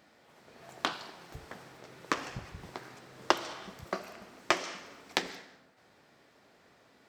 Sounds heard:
walk and footsteps